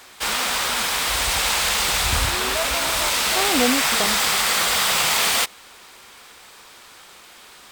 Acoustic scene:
park